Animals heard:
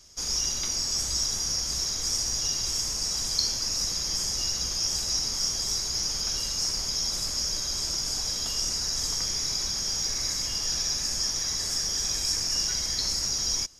Buff-throated Woodcreeper, Gray Antbird, Hauxwell's Thrush